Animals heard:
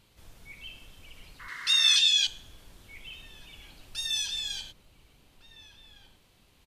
American Robin, Blue Jay, Red-eyed Vireo